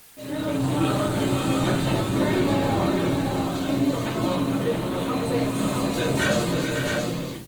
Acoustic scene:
crowded indoor